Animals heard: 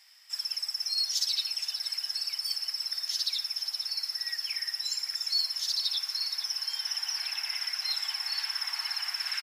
Red-backed Scrub-Robin